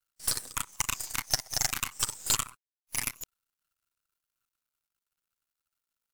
processed glass sound
glass, processed, sound-design